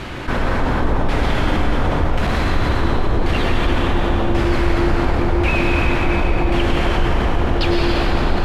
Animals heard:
Eurasian Skylark, House Finch